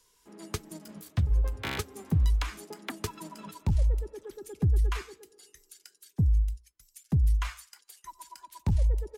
Beat LOOP for youre creativity of MUSIC
music, rhythmic